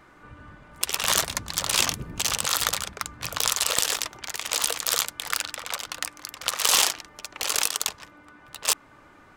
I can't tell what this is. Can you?
water bottle crunch
crushing a water bottle
narrative, bottle, sound